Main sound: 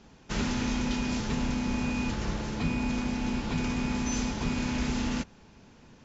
slide rail